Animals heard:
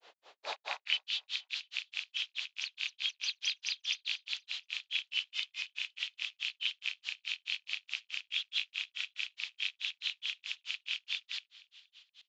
Eastern Wood pewee, Ovenbird, Red-eyed Vireo, Wood Thrush